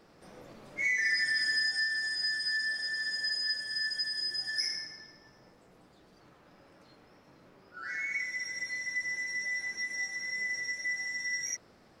20060625.knife.sharpener
the whistle used by an itinerant knife sharpener, recorded in a narrow street in Sevilla, Spain /el silbato de un afilador, grabado en una calle estrecha de Sevilla
city, streetnoise, field-recording, whistle